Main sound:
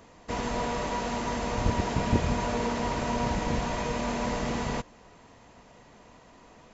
fan